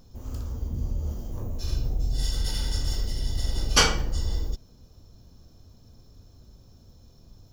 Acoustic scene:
elevator